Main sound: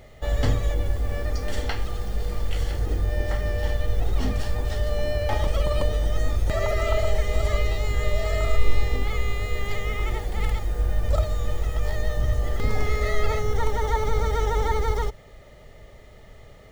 mosquito